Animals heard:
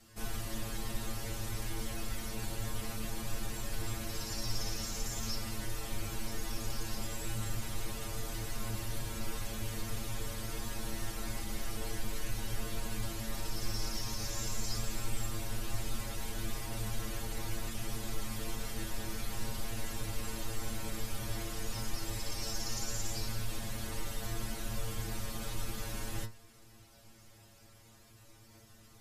Blackburnian Warbler, Golden-crowned Kinglet, Northern Parula